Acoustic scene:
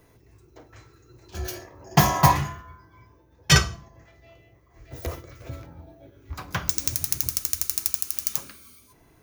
kitchen